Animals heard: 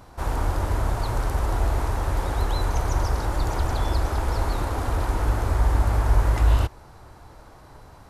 American Goldfinch